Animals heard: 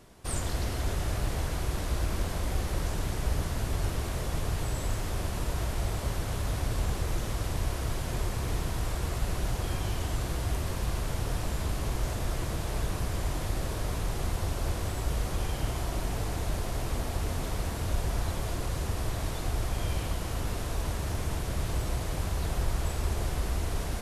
Ovenbird